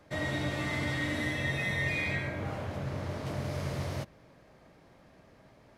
Waiting at Train Station Hamburg-Harburg
Many things are happening here: Atmosphere at the train-station Hamburg-Harburg, announcement and 2 Regio-trains ariving
Station, Train